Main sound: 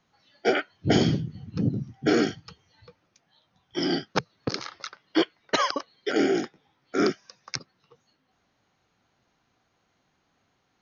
throat clearing